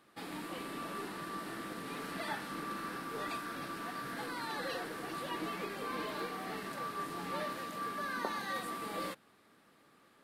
надувные объекты
Recorded 27.08.2015 childrens playing
attraction, child, children, field-recording, happy, kid, laugh, laughing, peaceful, playing, russia